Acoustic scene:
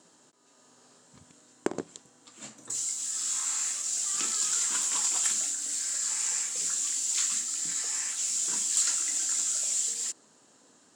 restroom